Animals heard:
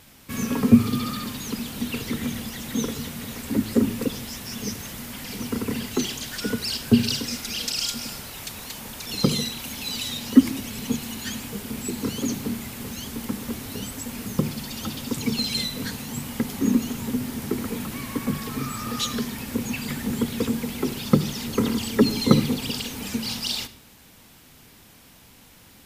White-browed Sparrow-Weaver, White-headed Buffalo-Weaver